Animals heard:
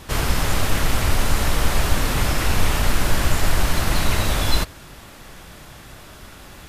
Winter Wren